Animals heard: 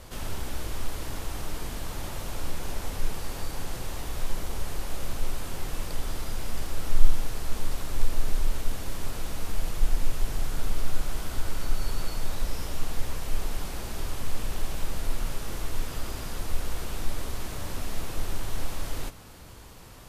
Black-throated Green Warbler